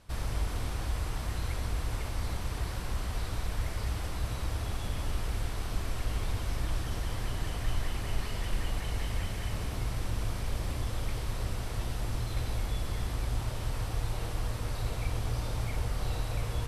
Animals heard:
Black-capped Chickadee, Gray Catbird, Northern Cardinal